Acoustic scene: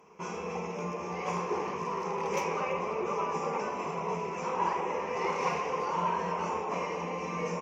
cafe